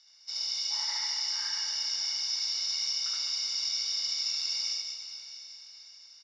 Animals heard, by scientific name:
Boana albopunctata